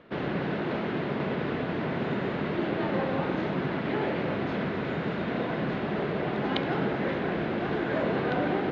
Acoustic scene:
subway station